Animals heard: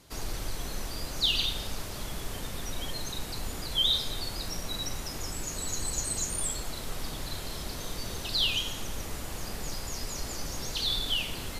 Blackburnian Warbler, Blue-headed Vireo, Nashville Warbler, Winter Wren